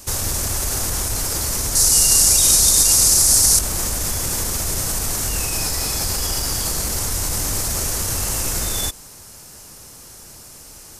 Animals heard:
Hermit Thrush, Orange-crowned Warbler